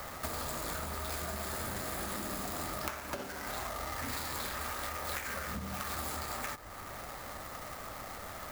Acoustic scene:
restroom